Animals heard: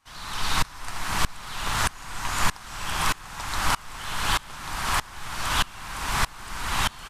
Blackburnian Warbler, Ovenbird, Red-eyed Vireo